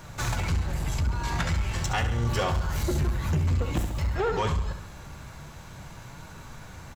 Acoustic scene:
car